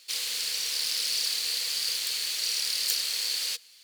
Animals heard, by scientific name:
Nemobius sylvestris